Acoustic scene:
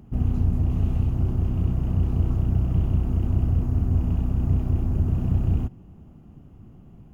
bus